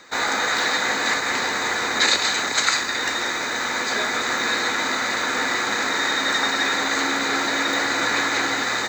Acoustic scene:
bus